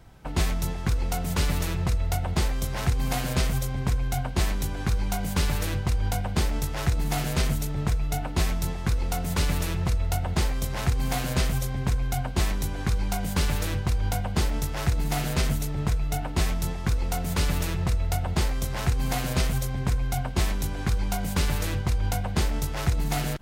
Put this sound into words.
Happy Music
Beat, Dance, Drums, Free, Funk, funky, Loop, Music, Sound